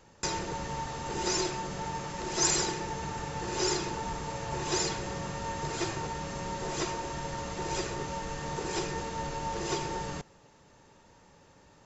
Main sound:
slide rail